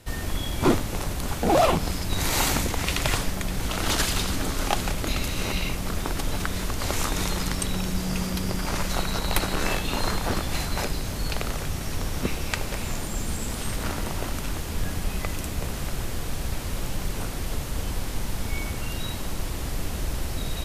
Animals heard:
Black-throated Green Warbler, Blackburnian Warbler, Hermit Thrush, Winter Wren